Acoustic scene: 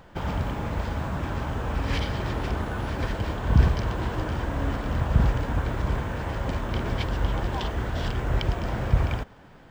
residential area